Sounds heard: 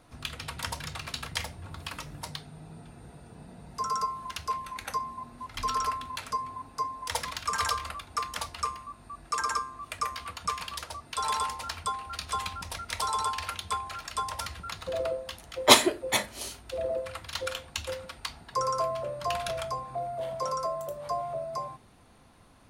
keyboard typing, phone ringing